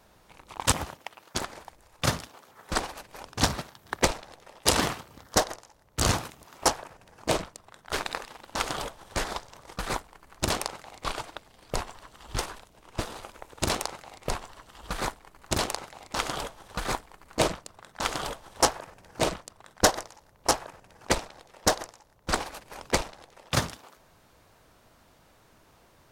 walking on river gravel (small stones) from a very close perspective.
EM172 (on shoes)-> Battery Box-> PCM M10.